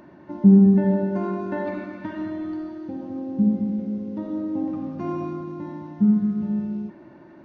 This is just a part of the Sor song and I added the large hall sound as I love that sound which reminds of some lonesome guitar player playing from his heart either for free or a few pesetas. Thanks. :^)